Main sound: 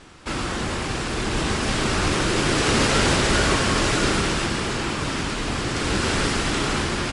wind